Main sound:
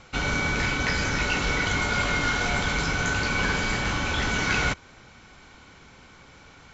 pump